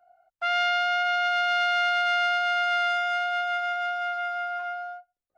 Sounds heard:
trumpet, brass instrument, musical instrument, music